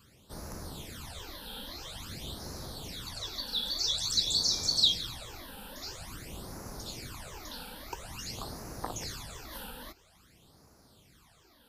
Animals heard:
Least Flycatcher, Ovenbird